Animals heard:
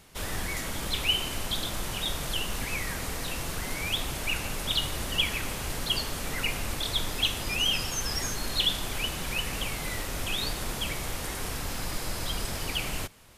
Black-headed Grosbeak, Hermit Warbler